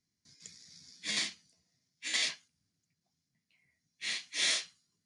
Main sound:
sniff